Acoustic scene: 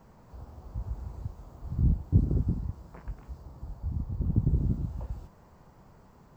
residential area